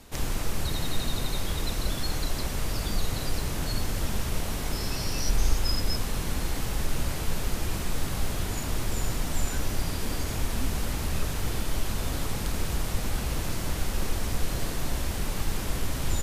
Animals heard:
Black-throated Green Warbler, Golden-crowned Kinglet, Winter Wren